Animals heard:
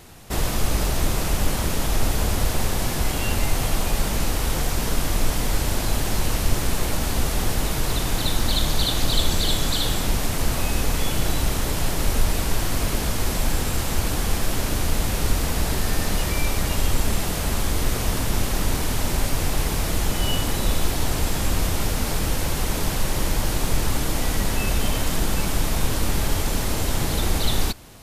Golden-crowned Kinglet, Hermit Thrush, Ovenbird